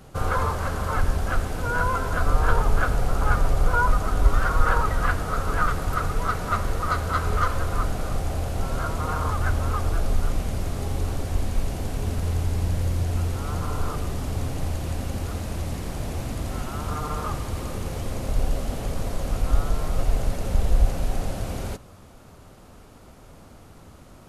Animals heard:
Canada Goose, unidentified bird